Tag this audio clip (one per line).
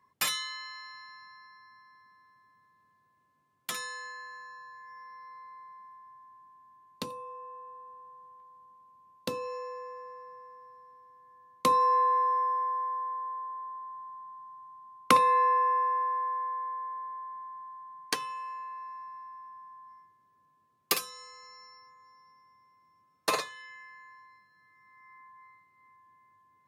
Armour
Blacksmith
Blade
Chopping
Cut
Cutlery
Ding
Draw
Drop
Fantasy
Fight
Floor
Hit
Kitchen
Knife
Knight
Knives
Medieval
Metal
Rip
Scrape
Sharpen
Sharpening
Slash
Stab
Sword
Swords
Swordsman
Twang
Weapon